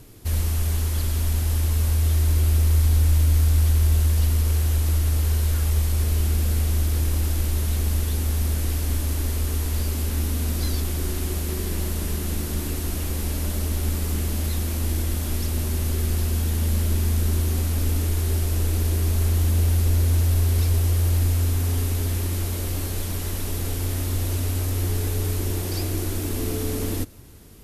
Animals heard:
Hawaii Amakihi, House Finch